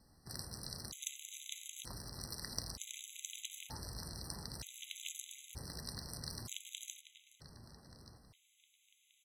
Recording of rain on a cement patio under a roof ledge with no gutters. 2 microphones, sm58 and condenser.